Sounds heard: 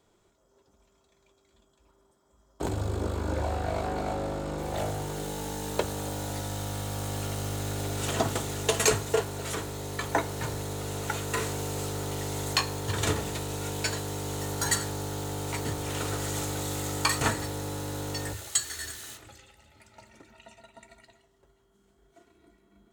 coffee machine, cutlery dishes, running water